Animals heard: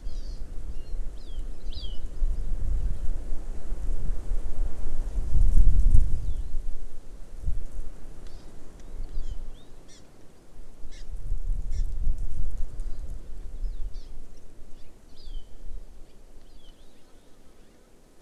Hawaii Amakihi